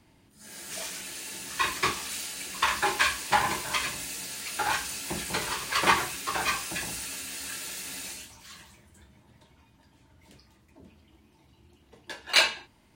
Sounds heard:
cutlery dishes, running water